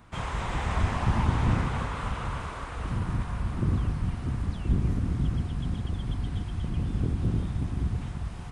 southcarolina exit102santee windy
Windy recording of me getting gas next to Santee Resort Inn recorded with DS-40 and edited in Wavosaur.